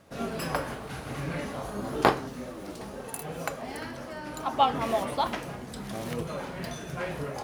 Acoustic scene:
restaurant